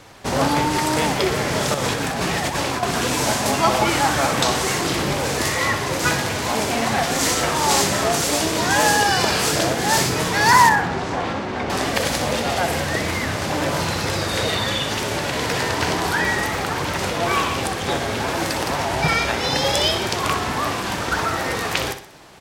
crowd ext park light Verdun, Montreal, Canada
Canada, crowd, ext, light, Montreal, park